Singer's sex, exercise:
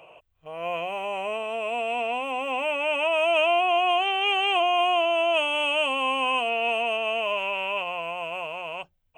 male, scales